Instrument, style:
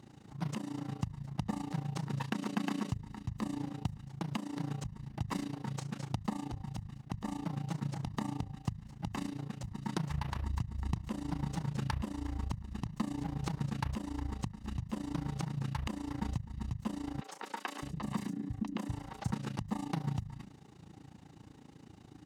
drum kit, rock